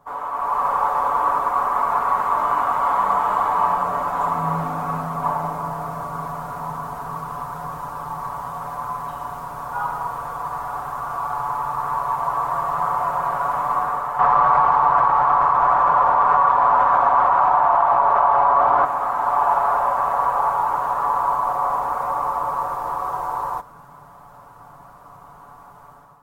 SC Agnews 01 power pylon
Contact mic recording of a power pylon (marked PLM NAJ 1) on Lafayette Street in Santa Clara, California, in the Agnews district by the old sanitarium. Recorded July 29, 2012 using a Sony PCM-D50 recorder with a wired Schertler DYN-E-SET contact mic. Traffic noise, resonance.